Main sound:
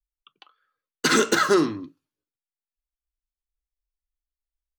cough